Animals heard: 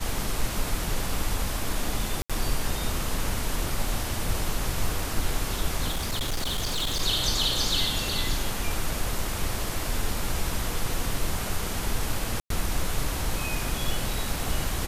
Hermit Thrush, Ovenbird